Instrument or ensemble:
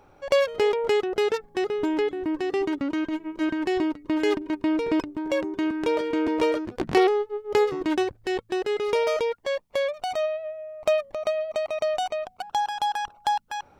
acoustic guitar